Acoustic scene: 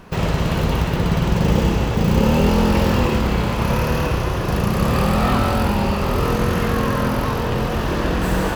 street